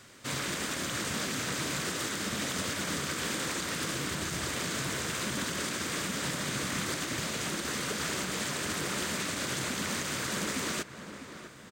HC Bridge Spaced Omni's
A stereo recording using a pair of spaced omni's positioned around 30cm from the waters surface by a boom from the bridge. The mics were positioned centre of a concrete pillar with a different exit of the bridge to left and right giving good separation of water flow.
bridge, field-recording, river, valley, water, yorkshire